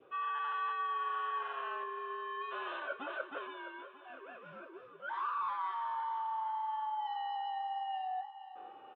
Horrified female scream
Recordist Peter Brucker / recorded 12/5/2018 / ribbon microphone / performer C. Travers